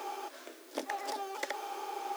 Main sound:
mosquito